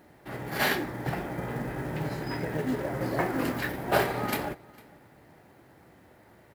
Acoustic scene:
cafe